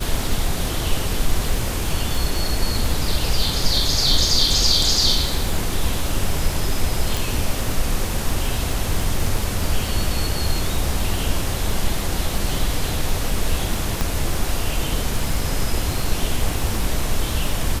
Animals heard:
Black-throated Green Warbler, Ovenbird, Red-eyed Vireo